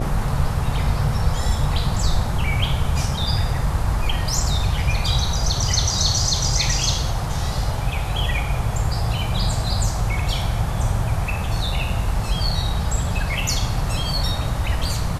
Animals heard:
Gray Catbird, Ovenbird